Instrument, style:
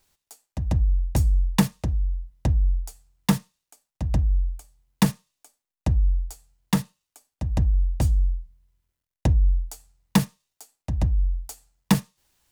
drum kit, hiphop